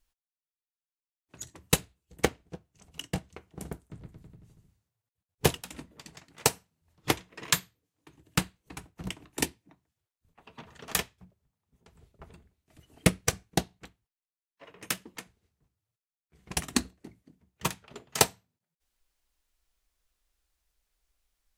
Opening Antique Trunk - More Latches
An attempt to fill a request for the sound of rummaging through a wooden chest (trunk) filled with wooden toys...this features various latch/locks being used for opening/closing.
Gear: Zoom H6, XYH-6 X/Y capsule (120 degree stereo image), Rycote Windjammer, mounted on a tripod, late 1800s wooden trunk.
antique, latches, ADPP, chest, lock, tight, close, mic, objects, treasure, foley, latch, locks, wood, wooden, trunk